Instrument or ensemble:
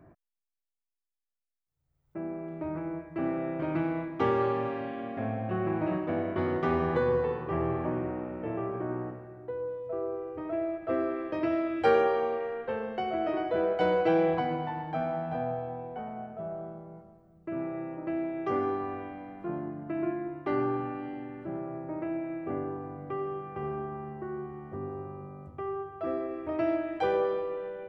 solo piano